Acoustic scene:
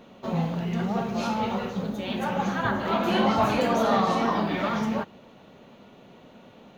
crowded indoor